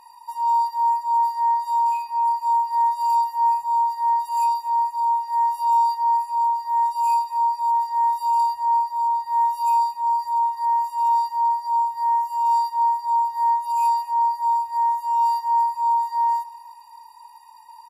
Wine Glass Sustained Note Bb5
Wine glass, tuned with water, rubbed with wet finger in a circular motion to produce sustained tone. Recorded with Olympus LS-10 (no zoom) in a small reverberating bathroom, edited in Audacity to make a seamless loop. The whole pack intended to be used as a virtual instrument.
Note Bb5 (Root note C5, 440Hz).
drone, clean, glass, melodic, loop, tone, tuned, note, instrument, sustained, wine-glass, water